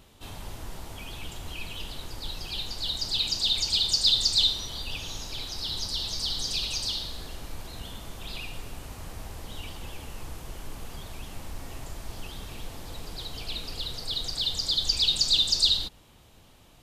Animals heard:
Black-throated Green Warbler, Ovenbird, Red-eyed Vireo